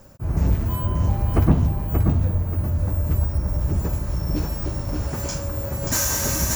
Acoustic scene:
bus